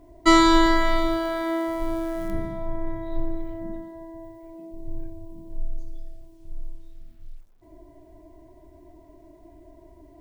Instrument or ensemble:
harpsichord